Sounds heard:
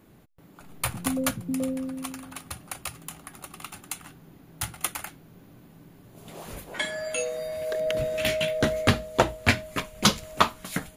bell ringing, footsteps, keyboard typing